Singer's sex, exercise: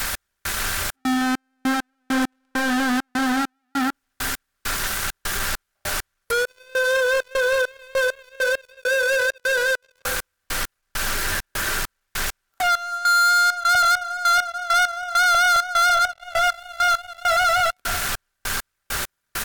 female, long tones